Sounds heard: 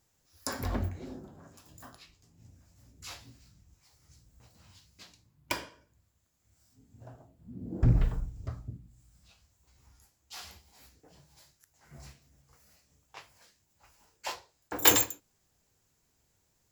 door open close, footsteps, keychain, light switch